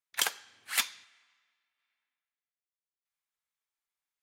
M4 Charging Handle 1
A Bushmasters charging handle being cycled!
Bushmaster, Gun, Gun-FX, M4, Magazine